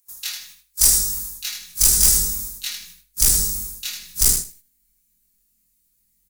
a groove in 12/8 built from a slamming refrigerator sound and a cue ball hit on the pool table. at 150bpm
12, 150bpm, 8, ball, cue, fridge, refridgerator